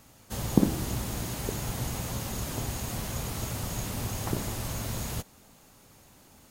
Fireworks recorded with laptop and USB microphone as things wind down.
4th, field-recording, firecracker, holiday, independence, july